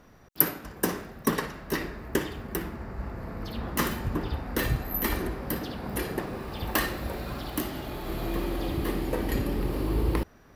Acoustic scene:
residential area